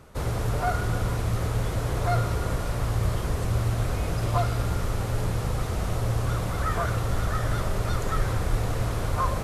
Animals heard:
American Crow, Canada Goose, Red-winged Blackbird